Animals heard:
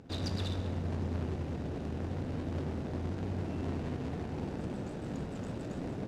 Black-and-white Warbler, Ovenbird, Rose-breasted Grosbeak, Wood Thrush